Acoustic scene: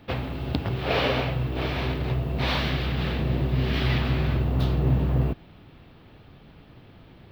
elevator